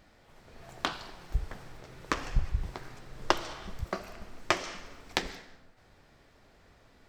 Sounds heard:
walk and footsteps